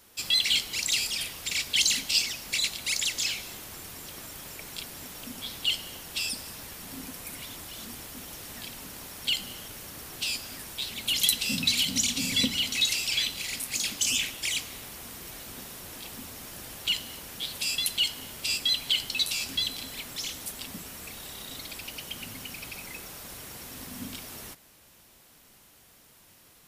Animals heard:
Fork-tailed Drongo, White-browed Sparrow-Weaver